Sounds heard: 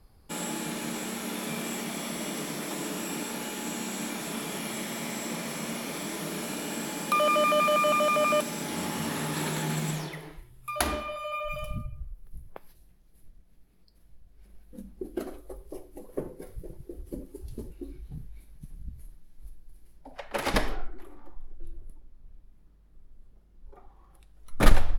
bell ringing, door open close, footsteps, vacuum cleaner